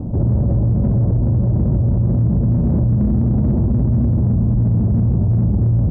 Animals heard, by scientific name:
Neotibicen robinsonianus